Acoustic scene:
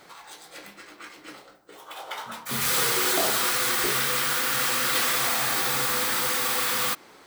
restroom